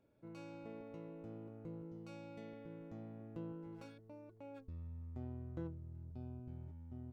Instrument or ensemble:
acoustic guitar